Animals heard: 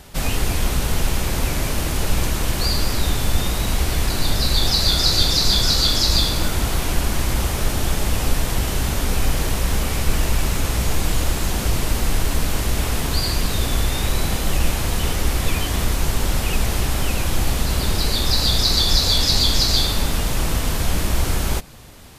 Eastern Wood pewee, Ovenbird